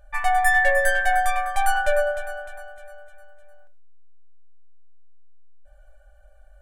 Synah loop 148 bpm, key of D
Made by me, in key of D. Please link to what you used it for in the comments. Thank you ^~^
Caustic-3, lead, synth